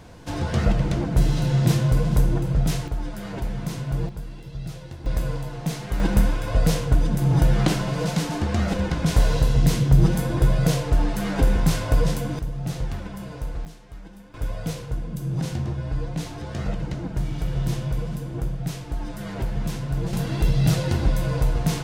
Riding on the highway around the city.
Made with Vogue MK2 synth and Garageband.